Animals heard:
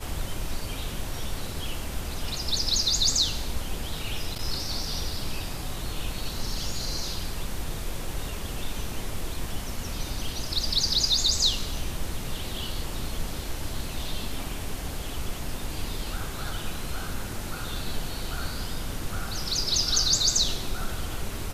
American Crow, Black-throated Blue Warbler, Chestnut-sided Warbler, Eastern Wood pewee, Red-eyed Vireo, Yellow-rumped Warbler